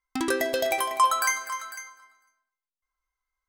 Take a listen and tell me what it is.
Jingle Win Synth 05
An uplifting synth jingle win sound to be used in futuristic, or small casual games. Useful for when a character has completed an objective, an achievement or other pleasant events.
achievement, celebration, electric, futuristic, game, gamedev, gamedeveloping, games, gaming, indiedev, indiegamedev, jingle, sci-fi, sfx, succes, synth, video-game, videogames, win